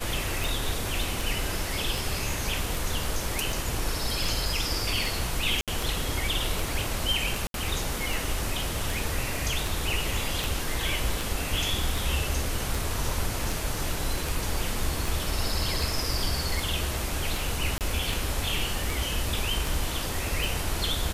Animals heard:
American Robin, Orange-crowned Warbler, Western Tanager